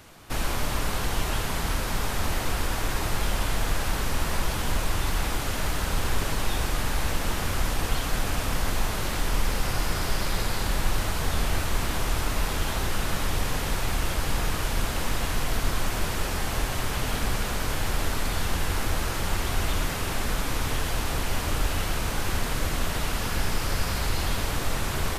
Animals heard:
Pine Warbler